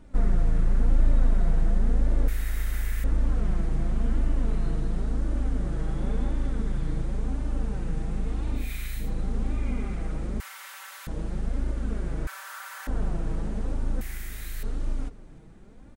helicopter over courtyard Dresden Kunsthaus
dresden, kunsthaus